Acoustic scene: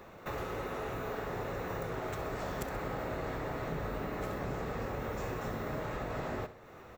elevator